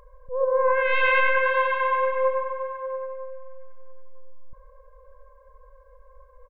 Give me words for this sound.
Medium high pitched "alien moan," FM synth with sweeping vocal formant filtering, vibrato at end. (MIDI 72).